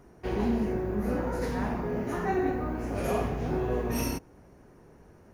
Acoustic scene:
cafe